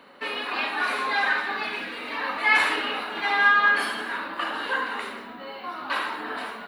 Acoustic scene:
cafe